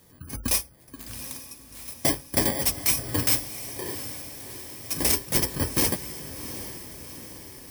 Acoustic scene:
kitchen